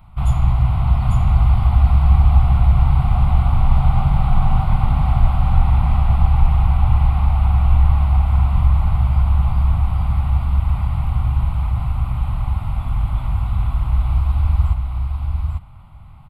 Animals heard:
Common Yellowthroat, Downy Woodpecker